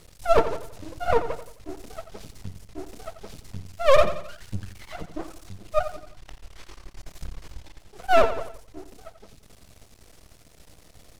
Squeaky window cleaner
Cleaning the vocal booth window with a damp duster. Recorded with a Neumann U87.
Windowcleaner, Squeegee